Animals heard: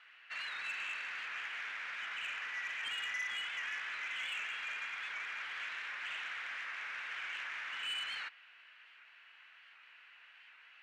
Hermit Thrush, Red-eyed Vireo